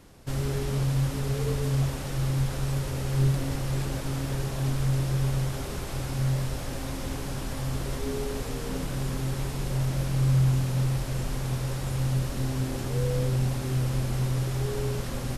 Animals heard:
White-tipped Dove